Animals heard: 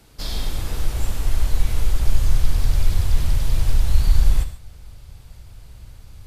Chipping Sparrow, Eastern Wood pewee, Ovenbird